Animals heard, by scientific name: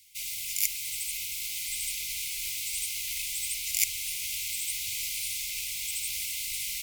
Tessellana orina